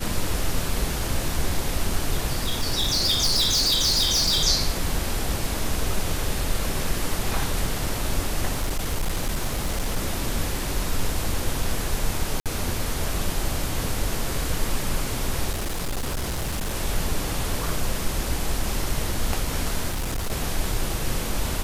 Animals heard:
Ovenbird